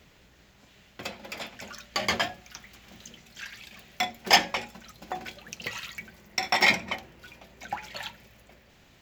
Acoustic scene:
kitchen